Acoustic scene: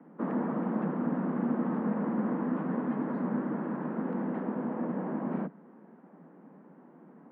residential area